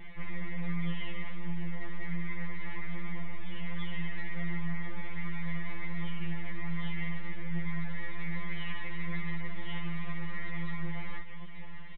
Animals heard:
Veery